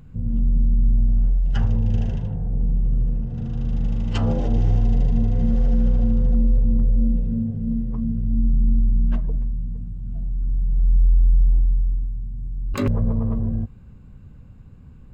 Simply some seconds of harmony, that's all. click.
bass, nice, relaxing, scifi, tool, universal, usage